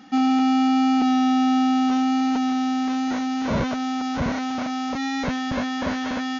circuit bending fm radio